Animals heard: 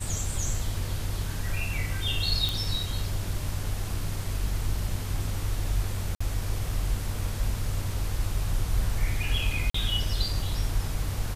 Black-and-white Warbler, Ovenbird, Swainson's Thrush